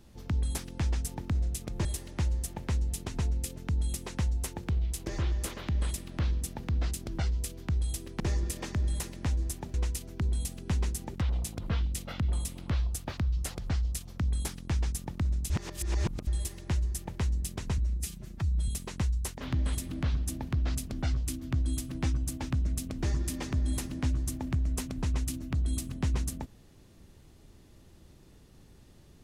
minimal electronic grove Techno loop track
minimal electronic grove _Techno loop track.
synths: Ableton live,Reason
track, techno, electro, kick, sound, sub, bounce, drum, electronic, echo, rave, house, synth, noise, ambient, loop, effect, delay, reverb, minimal, dance, grove, fx, bass